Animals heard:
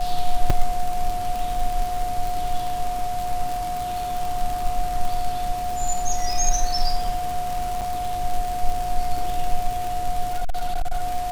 Brown Creeper, Ovenbird, Red-eyed Vireo